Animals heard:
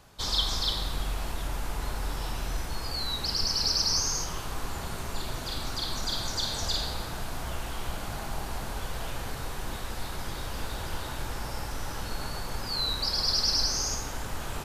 Black-throated Blue Warbler, Black-throated Green Warbler, Blackburnian Warbler, Ovenbird, Red-eyed Vireo